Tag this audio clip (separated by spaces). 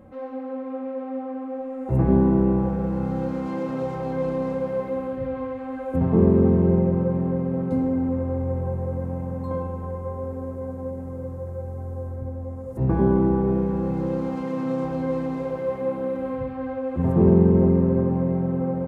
competition jon-meyer orchestra piano short